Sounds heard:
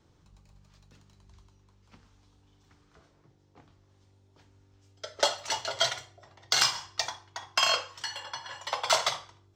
cutlery dishes, footsteps